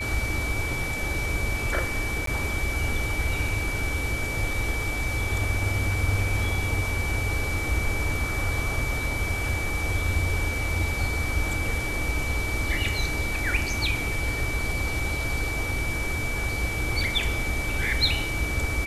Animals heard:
Gray Catbird